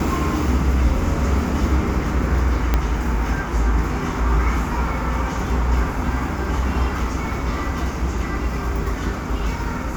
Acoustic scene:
cafe